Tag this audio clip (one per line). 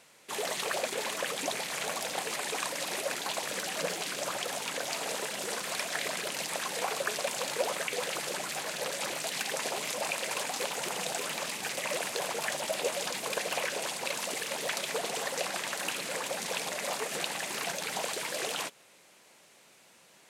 field-recording
fountain
sevilla
splashing
water